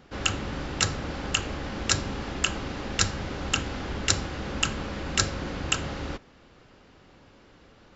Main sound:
valve